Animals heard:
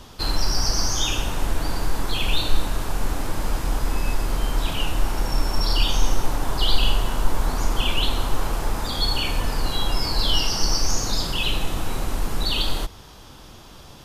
Black-throated Blue Warbler, Black-throated Green Warbler, Eastern Wood pewee, Hermit Thrush, Red-eyed Vireo